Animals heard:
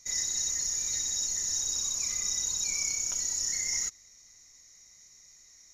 Goeldi's Antbird, Gray-fronted Dove, Hauxwell's Thrush, Red-bellied Macaw, Rufous-fronted Antthrush, Thrush-like Wren